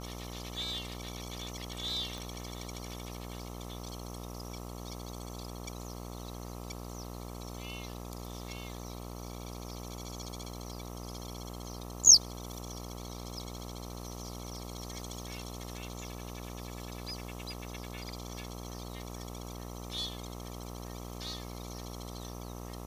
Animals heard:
Blacksmith Lapwing, Egyptian Goose, Western Yellow Wagtail